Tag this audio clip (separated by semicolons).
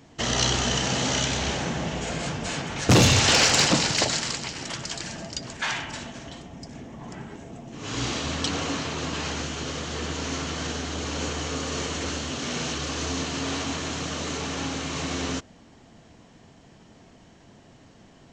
ball; demolition; excavator; wrecking